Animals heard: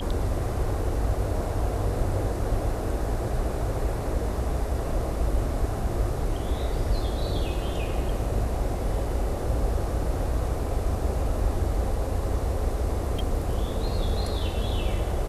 Veery